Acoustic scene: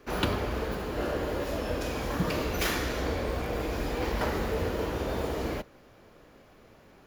elevator